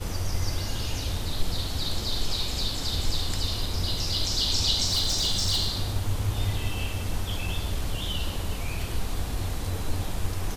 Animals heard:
Chestnut-sided Warbler, Ovenbird, Scarlet Tanager, Wood Thrush